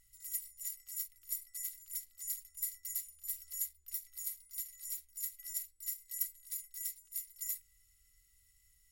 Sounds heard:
bell